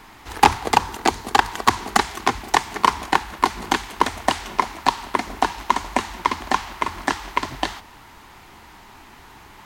Hevonen ohi, kaviot / Horse passing by at a trot on asphalt, hooves clattering
Hevonen ravaa ohi asfaltilla, kavioiden kopsetta.
Paikka/Place: Suomi / Finland / Kitee, Sarvisaari
Aika/Date: 12.07.1982